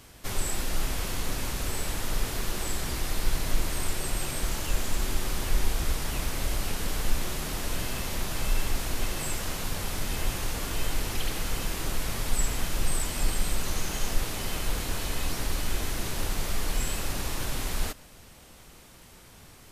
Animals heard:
Golden-crowned Kinglet, Red-breasted Nuthatch, Western Tanager